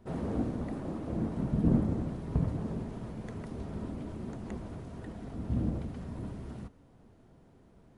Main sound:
rain